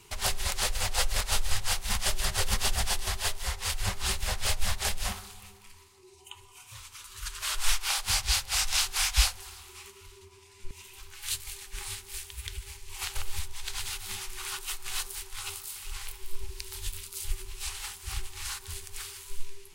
dry rub
Rubbing a mostly dry dishcloth back and forth.
cloth, dishrag, dry, fabric, friction, grind, rag, rub, rubbing